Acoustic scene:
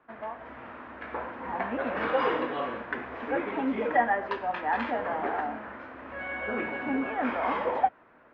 restaurant